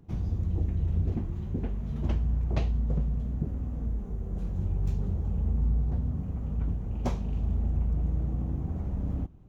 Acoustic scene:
bus